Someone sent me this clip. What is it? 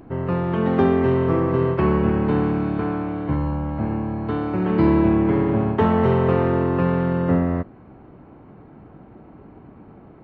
Piano Chord Progression (F - 120 BPM)
Smooth melodic chord progression. Key: F, 120 BPM. Perfect for all cinematic music styles.